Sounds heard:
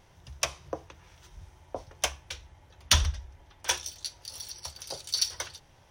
door open close, footsteps, keychain